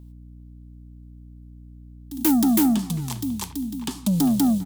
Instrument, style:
drum kit, neworleans